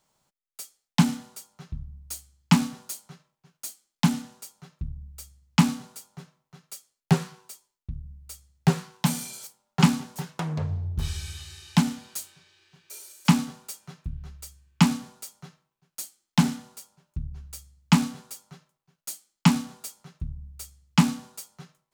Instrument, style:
drum kit, country